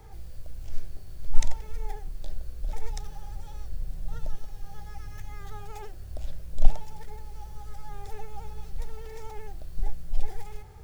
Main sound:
mosquito